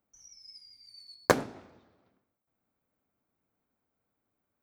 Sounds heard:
fireworks, explosion